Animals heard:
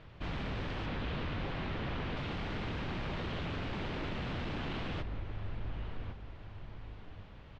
Red-eyed Vireo